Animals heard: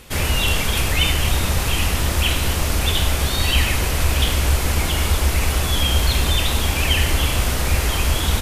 American Robin, Hermit Thrush